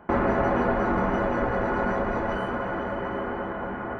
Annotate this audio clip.
Industrial Strings Loop Noise 02
Some industrial and metallic string-inspired sounds made with Tension from Live.
dark-ambient, industrial, metallic, strings